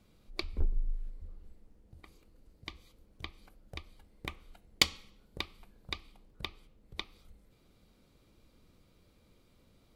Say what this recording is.
preparing food for aquatic turtles and feeding
aquatic, feeding, food, preparing, turtles